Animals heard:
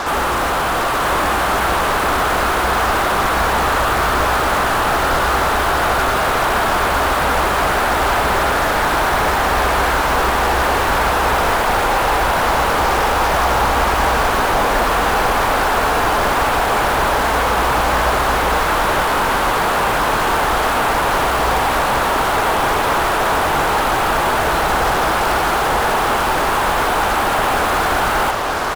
Black-throated Blue Warbler